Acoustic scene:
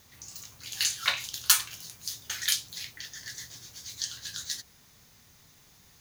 restroom